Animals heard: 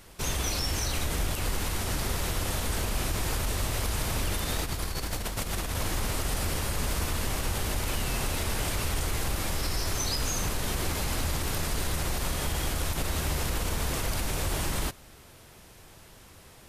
Black-headed Grosbeak, Hermit Thrush, Hermit Warbler